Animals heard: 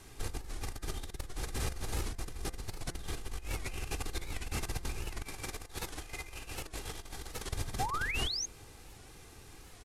American Robin, Blue-headed Vireo